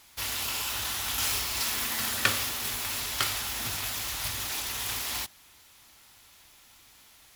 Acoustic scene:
kitchen